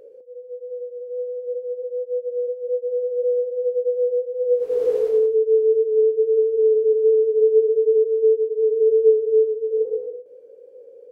RAMASSAMY ASHOK alarmingly atmosphere
It's a alarmingly atmosphere. It's Normalized, with fade in, fade out, paulStretch effect.
sci-fi, ambience, alarmingly